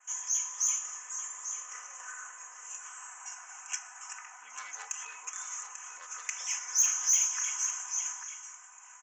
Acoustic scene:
park